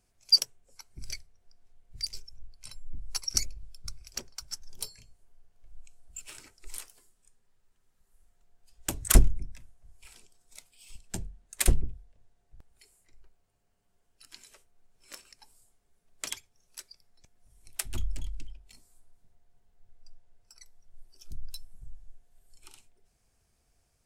Metallic doorknob and door shutting
Various sounds of door fumbling and slams.
wood, slam, closing, slamming, creak, opening, open